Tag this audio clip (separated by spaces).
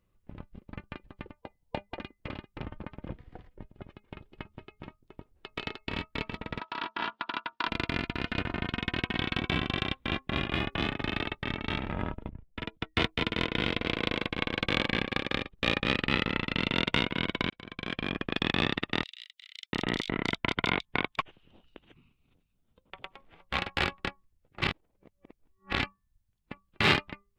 contact-mic guitar noise scrape